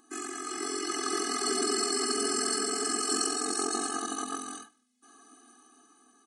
Recording myself attempting to do a very deep and slow growl.